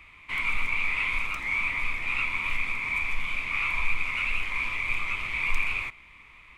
A stereo recording of a chorus of frogs from various vantage points: first, above them on a footbridge; second, from the side of the stream.
ambiance, california, field-recording, frogs, mills-college, nature, night, oakland, ribbets